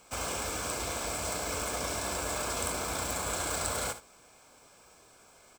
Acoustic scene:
street